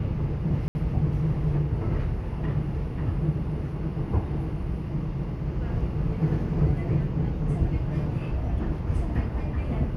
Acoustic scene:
subway